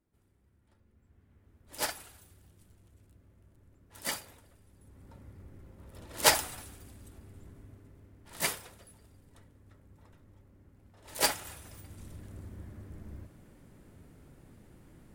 fence Yank
Alternating tug and push on a metal fence, a section about 5x5ft.
chains, chain-link, metal-fence, metal